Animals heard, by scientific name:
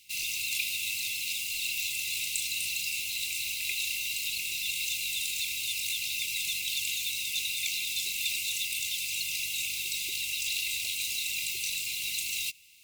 Eugryllodes escalerae